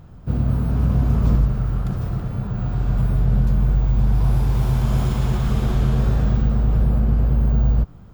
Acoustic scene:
bus